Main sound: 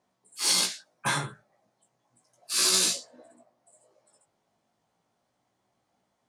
sniff